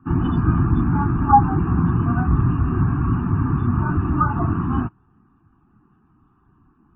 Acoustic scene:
subway